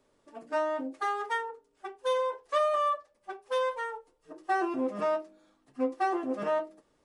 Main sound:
saxophone